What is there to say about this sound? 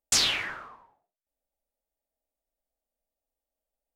Downward Whoosh
I think something zoomed downward right in front of you. I basically generated white noise with Audacity and applied a fade-out effect to it. Then I filtered it with the filter envelope in the Instruments section using OpenMPT 1.25.04.00. Then I played it back in a different note while recording it with Audacity, and applied another fade-out effect.